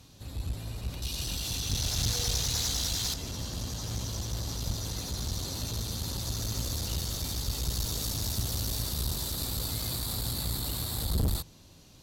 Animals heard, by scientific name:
Neotibicen tibicen